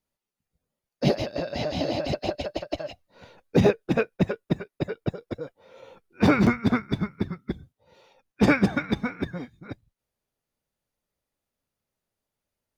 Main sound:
cough